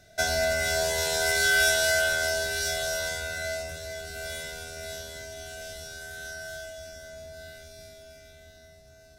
Recording of a single plucked string in E of the tamboura (indian instrument)